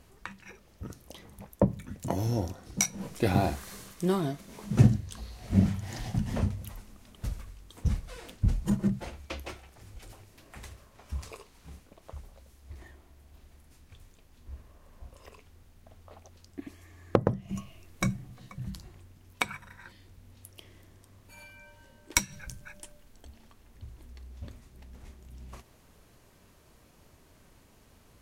Breakfast soundscape
A recording of a breakfast setup. It is quite overdone, so that there should be way more than enough of all the sounds i tried to capture. I am sorry for the format.